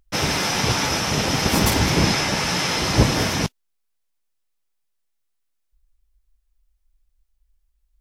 Jet Fighters and Helicopter Launches and Recoveries (Landings) on Aircraft Carrier
Source video description: Various launches and recoveries of aircraft aboard the USS George H. W. Bush (CVN 77)
air, aircraft, airplane, aviation, engine, helicopter, jet, landing, launch, loop, looping, motor, noise, plane, propeller, propulsion, recovery, speed, start